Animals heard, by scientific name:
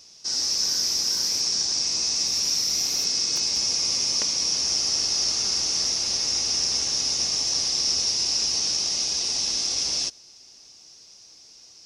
Thopha saccata